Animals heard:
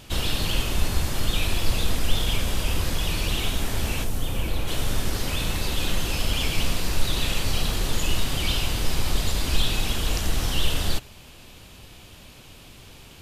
Red-eyed Vireo